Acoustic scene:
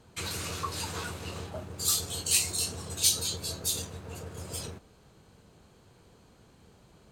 kitchen